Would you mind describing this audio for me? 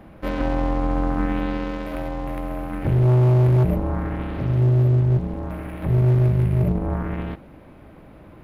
Scifi Microbrute 15
From the series of scifi drones from an Arturia Microbrute, Roland SP-404SX and sometimes a Casio SK-1.
drone, dronesoundtv, sci-fi, scifi, synthesizer, microbrute, arturia